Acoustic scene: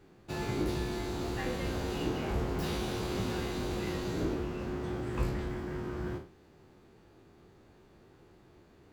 subway